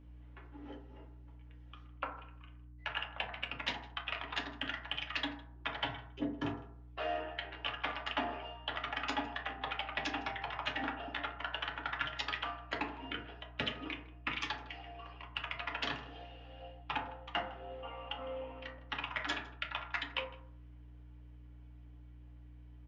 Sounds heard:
keyboard typing, phone ringing